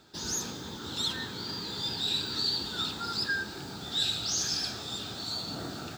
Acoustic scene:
park